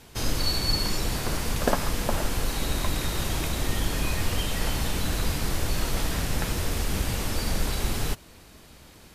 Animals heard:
Black-throated Green Warbler, Hermit Thrush, Winter Wren